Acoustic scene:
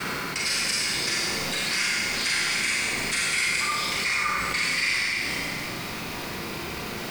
park